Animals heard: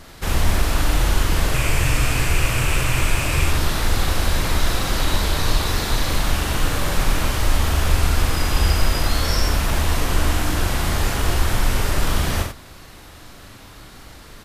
Black-throated Green Warbler, Ovenbird